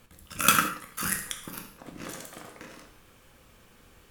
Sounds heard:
chewing and mastication